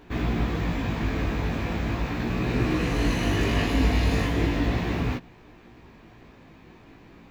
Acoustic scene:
street